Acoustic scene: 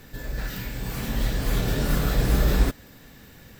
elevator